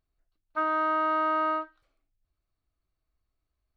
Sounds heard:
wind instrument and woodwind instrument, musical instrument, music